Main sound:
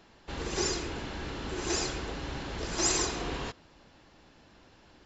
slide rail